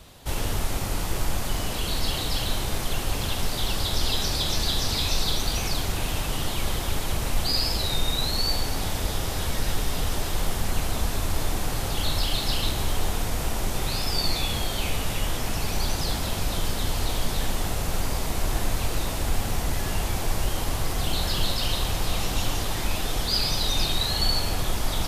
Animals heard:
Chestnut-sided Warbler, Eastern Wood pewee, Mourning Warbler, Ovenbird, Scarlet Tanager, White-throated Sparrow